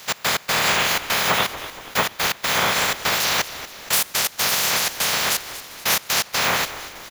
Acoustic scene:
crowded indoor